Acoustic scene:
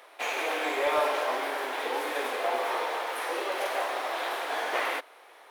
subway station